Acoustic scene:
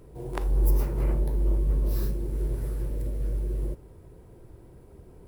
elevator